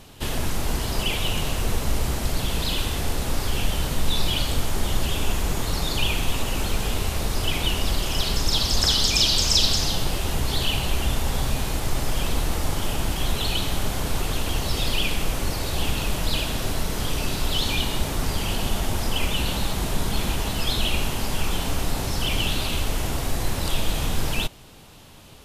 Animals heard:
Eastern Wood pewee, Ovenbird, Red-eyed Vireo